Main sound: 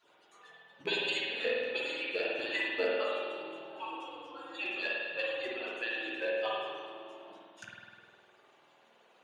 sigh